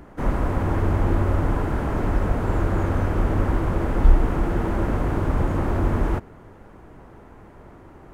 Ladehammeren Keynote
Stereo recording from Ladehammeren, Trondheim, Feb-13, abot 16.00. Two lav. microphones strapped to a tree with elastic bands, zoom h4n, with a mic gain of 60. The recording was made on a hill overlooking Trondheim, everything on a distance, nothing really standing out, except from passing birds.
Trondheim, Keynote, Traffic, Birds, Rush